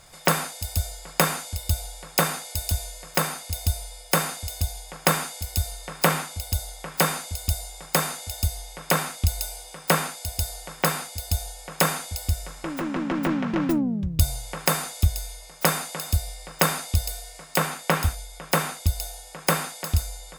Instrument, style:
drum kit, rock